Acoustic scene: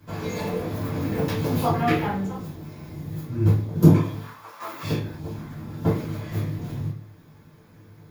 elevator